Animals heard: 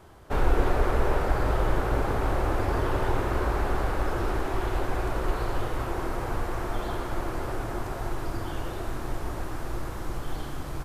Red-eyed Vireo